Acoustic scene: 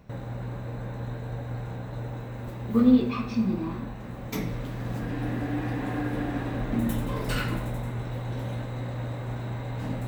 elevator